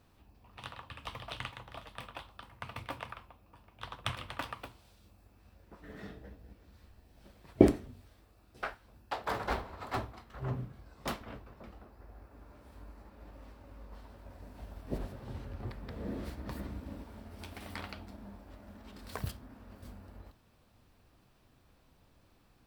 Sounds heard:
keyboard typing, window open close